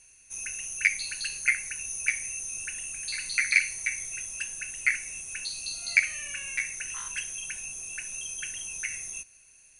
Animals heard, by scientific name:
Dendropsophus nanus, Leptodactylus podicipinus, Physalaemus albonotatus, Pithecopus azureus, Scinax fuscovarius